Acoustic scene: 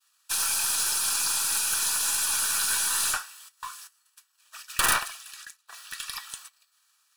kitchen